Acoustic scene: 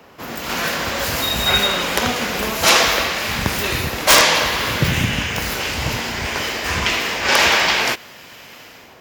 subway station